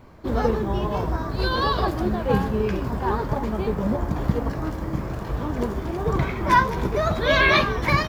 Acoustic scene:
residential area